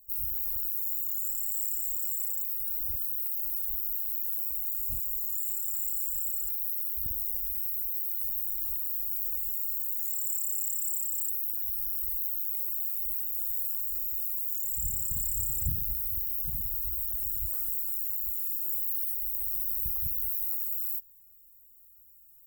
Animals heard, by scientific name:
Pholidoptera littoralis